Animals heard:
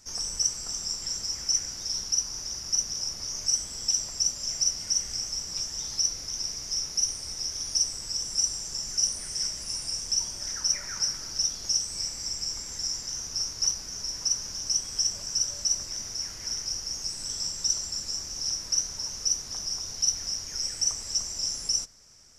Buff-breasted Wren, Plumbeous Pigeon, Thrush-like Wren, White-bellied Tody-Tyrant, Yellow-rumped Cacique